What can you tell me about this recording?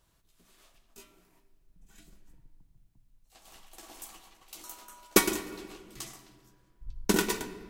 RG Alien Drink
A drink being prepared, which features: ice, the glass, stirring, pouring, liquid sounds.
drink, drink-prepare, kitchen, liquid